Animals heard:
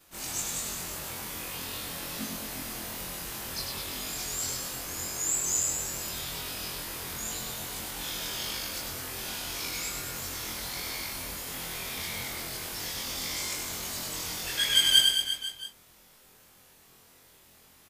Red-cheeked Cordonbleu, Ring-necked Dove